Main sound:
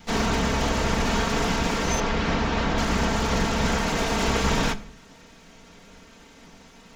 fan